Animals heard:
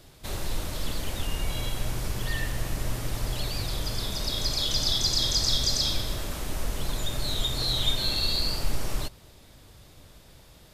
Black-throated Blue Warbler, Blackburnian Warbler, Blue Jay, Eastern Wood pewee, Ovenbird, Red-eyed Vireo, Wood Thrush